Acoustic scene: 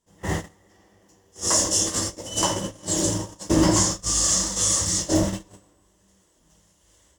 elevator